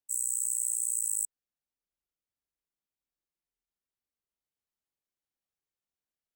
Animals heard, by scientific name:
Tettigonia caudata